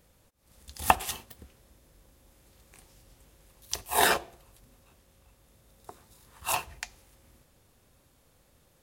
VEGETABLES CUTTING - 3
Sound of someone who is cutting vegetables (chicory). Sound recorded with a ZOOM H4N Pro.
Son de quelqu’un qui coupe des légumes (endive). Son enregistré avec un ZOOM H4N Pro.
cut, knife, slice, couteau, eat, cook, legumes, kitchen, legume, nourriture, vegetable, cooking, food